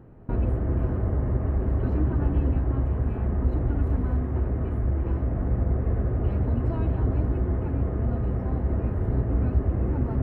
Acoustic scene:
car